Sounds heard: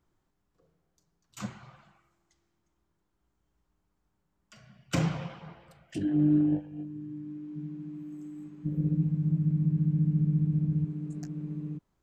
microwave